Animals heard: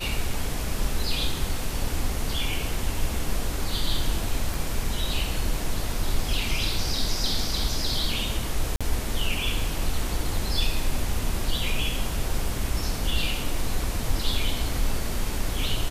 Ovenbird, Red-eyed Vireo